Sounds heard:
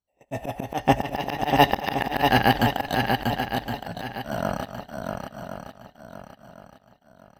laughter, human voice